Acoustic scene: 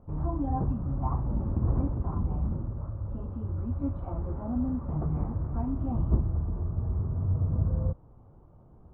bus